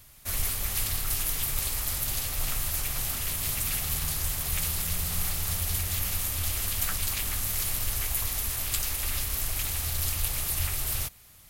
Rainy Day with Various Birds
Here is a rainy day version with what sounds like blue jays and other birds including crows in the background. Recorded on the back porch with rain falling off eaves in a spectacular sound clip via a Tascam DR-05.
blue, crows, day, eaves, jays, porch, rainy